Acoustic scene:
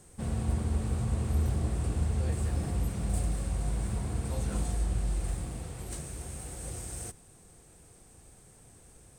bus